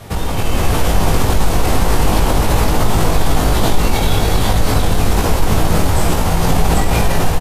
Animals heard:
Ovenbird, Wood Thrush